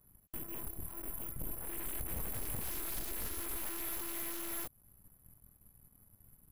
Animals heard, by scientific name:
Tibicinoides minuta